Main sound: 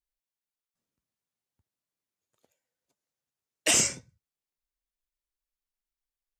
cough